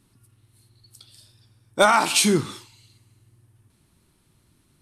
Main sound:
sneeze